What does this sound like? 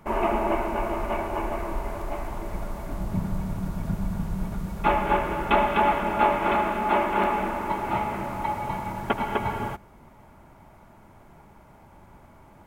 Piledriver Cave
A distant piledriver recorded one morning then processed with delay and reverb.
Ambient, Experimental, Noise